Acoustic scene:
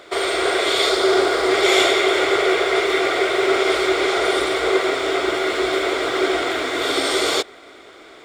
subway